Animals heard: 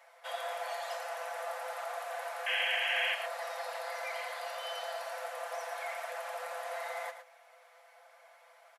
Common Yellowthroat, Wood Thrush